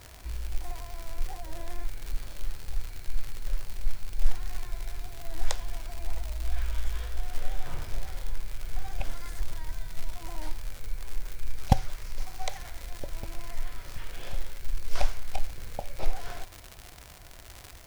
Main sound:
mosquito